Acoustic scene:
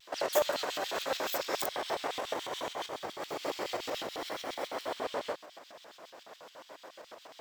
street